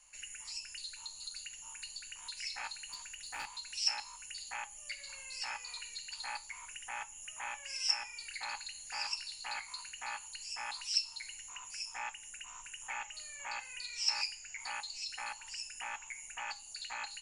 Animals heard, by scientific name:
Dendropsophus minutus, Dendropsophus nanus, Leptodactylus podicipinus, Physalaemus albonotatus, Pithecopus azureus, Scinax fuscovarius